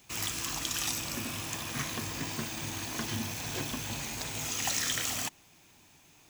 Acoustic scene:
restroom